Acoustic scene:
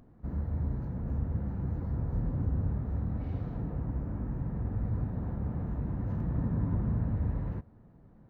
car